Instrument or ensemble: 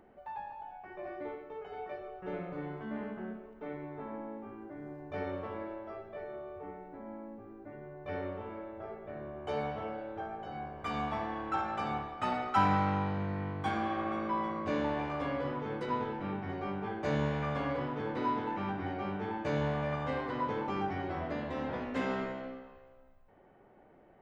solo piano